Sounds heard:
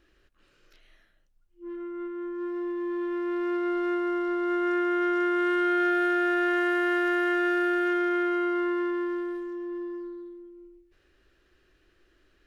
wind instrument and woodwind instrument, musical instrument, music